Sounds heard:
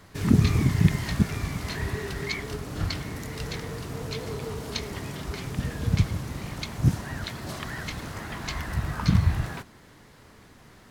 wind, ocean, boat and water vehicle, water, vehicle